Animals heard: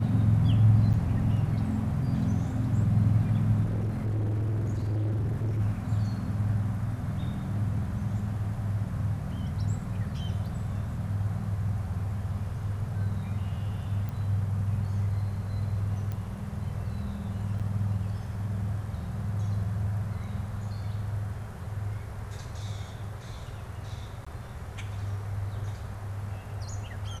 Common Grackle, Gray Catbird